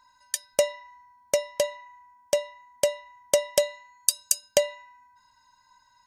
Collective set of recorded hits and a few loops of stuff being hit around; all items from a kitchen.
Domestic, Fork, FX, Hit, Hits, Kitchen, Knife, Loop, Metal, Metallic, Pan, Percussion, Saucepan, Spoon, Wood